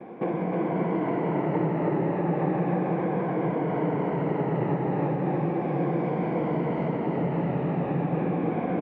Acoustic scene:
subway